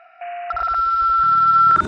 backwards sample clicks beeps
backwards, beep, clicks, computer, keyboard, mix, phone, processed, sample